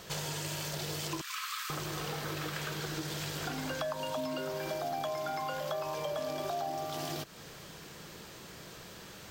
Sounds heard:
microwave, phone ringing, running water